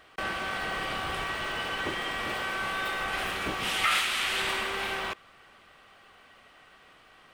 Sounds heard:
subway and metro and underground, rail transport, vehicle